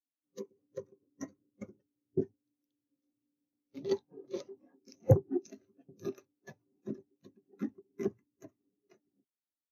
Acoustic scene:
kitchen